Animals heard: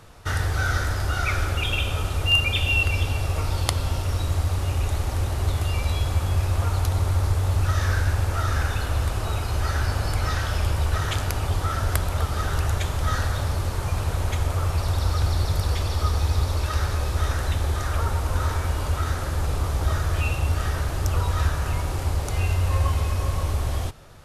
American Crow, American Goldfinch, American Robin, Baltimore Oriole, Canada Goose, Common Grackle, Swamp Sparrow, Wood Thrush